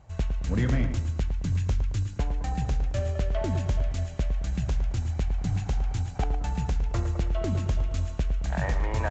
Techno loop with voice samples. 8 Bars. Someone is not to be believed!